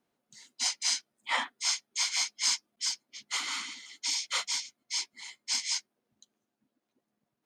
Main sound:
sniff